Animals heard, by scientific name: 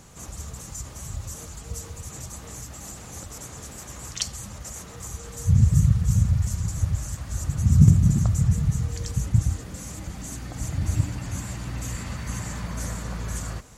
Tettigettalna mariae